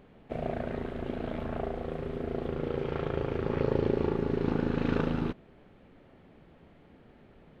Maybe it's a manhunt. Maybe it's a medivac emergency. Maybe it's a search party or a high-speed chase. Whatever it is, the helicopter passes right overhead. The faint sound of daytime crickets permeate the background.